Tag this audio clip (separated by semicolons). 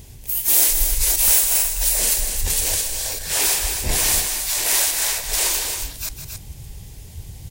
cleaning; falling; sweep; sweeping; broom